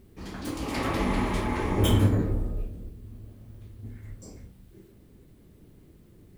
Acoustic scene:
elevator